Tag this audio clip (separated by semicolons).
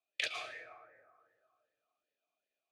button; click; game; mouse; press; switch